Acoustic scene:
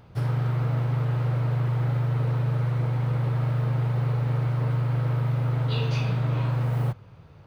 elevator